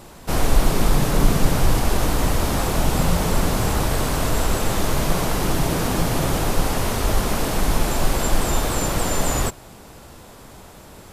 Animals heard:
Golden-crowned Kinglet